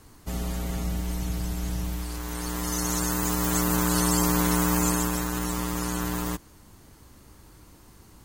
Computer Chirps
An electromagnetic recording of a miscellaneous computer noises. Sounds like chirping.
Recorded using Elektrosluch 3 by LOM instruments into ZOOM H4n.
chirp, computer, electromagnetic, field-recording